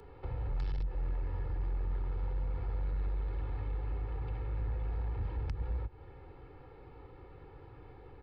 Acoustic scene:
street